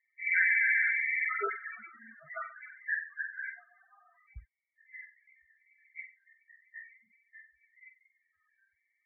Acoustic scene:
restroom